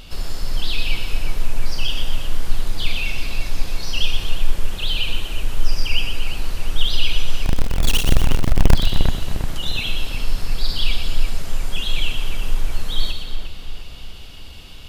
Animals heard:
Black-throated Green Warbler, Blackburnian Warbler, Dark-eyed Junco, Eastern Wood pewee, Ovenbird, Pine Warbler, Red-eyed Vireo